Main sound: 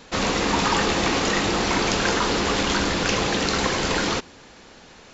pump